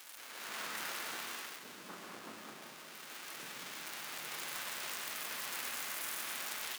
Thunder sound effect 1
Thunder sound recorded with Tascam DR 07 and remastered with Adobe Audition
drip, neighbourhood, strike, weather, nature, water, rolling-thunder, suburb, explosion, lightning, thunder-storm, rumble, thunderstorm, storm, thunder, rain, ambient, field-recording, wind, shower